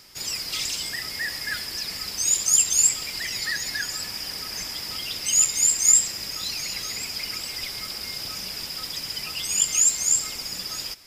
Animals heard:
Red-cheeked Cordonbleu, Red-chested Cuckoo